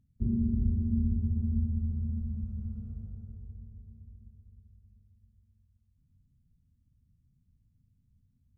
whoosh dark
sfx for animation
movement, dark, whoosh, heavy